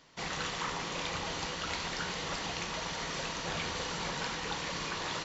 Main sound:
pump